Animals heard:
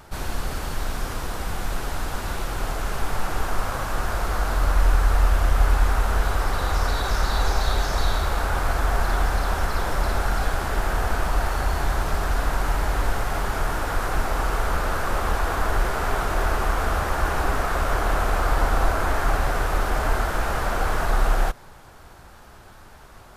Black-throated Green Warbler, Ovenbird